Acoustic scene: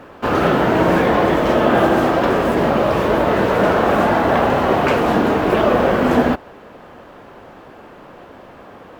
crowded indoor